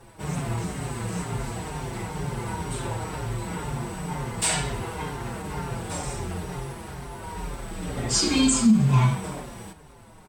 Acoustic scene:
elevator